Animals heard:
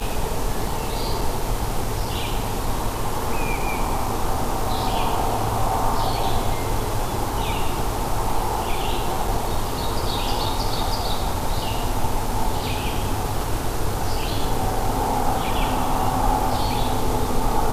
Great Crested Flycatcher, Ovenbird, Red-eyed Vireo